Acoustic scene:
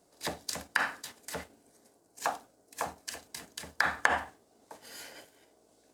kitchen